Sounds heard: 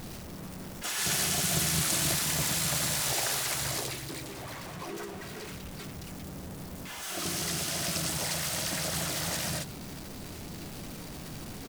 sink (filling or washing), water tap and faucet, domestic sounds and home sounds